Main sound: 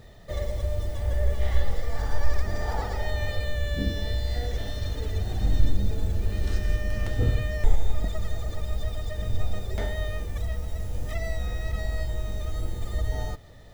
mosquito